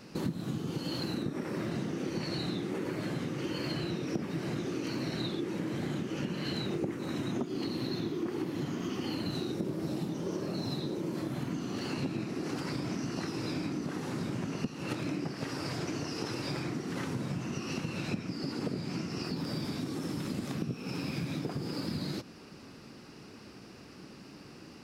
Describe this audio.
Mono recording of a traditional Dutch windmill called De Veendermolen, which is located in Roelofarendsveen (village), Kaag en Braassem (municipality), Noord-Holland (province), Netherlands (country). This time spinning increasingly faster.
Recorded in the summer of 2011 with my iPhone 4 (Blue FiRe app).